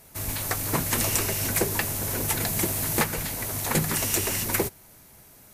Noise recorded close to industrial assembling machines.